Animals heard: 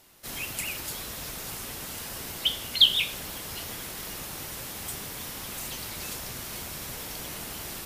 Common Bulbul